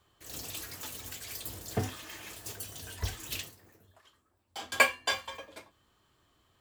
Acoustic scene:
kitchen